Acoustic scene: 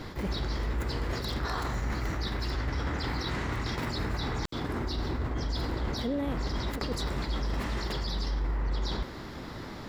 park